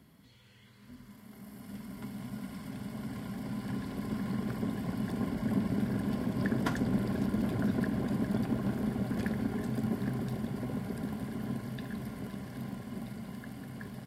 kettle quickboil
Sound of a flat plate kettle coming to the boil after recently being boiled, microphone pointing towards the spout - featuring clear bubbling and fizzing of boiled water.
Recorded using a Zoom H1 with the built in stereo microphones.
boil, coffee, field-recording, kettle, kitchen, tea